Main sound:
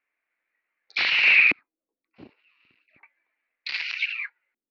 sigh